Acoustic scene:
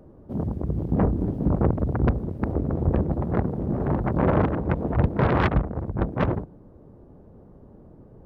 residential area